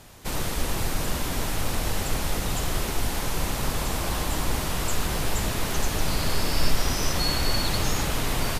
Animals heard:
Black-throated Green Warbler